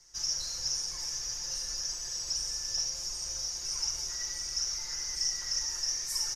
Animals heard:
Barred Forest-Falcon, Black-faced Antthrush, Buff-throated Woodcreeper, Gray Antbird, Thrush-like Wren